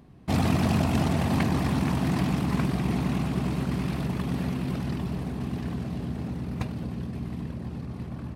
B-25 ENGINE START
B-25 bomber recorded at air show. Engine spin-up with coughing, taxi away.
aviation, aircraft, bomber, military, plane